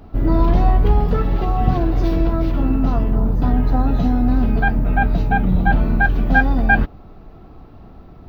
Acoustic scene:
car